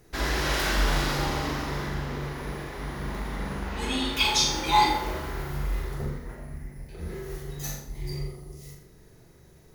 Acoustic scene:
elevator